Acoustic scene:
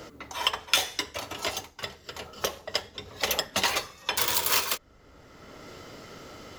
kitchen